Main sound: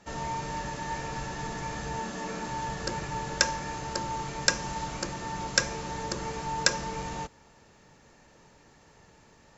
valve